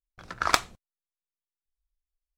A S&W; 9mm Being Holstered.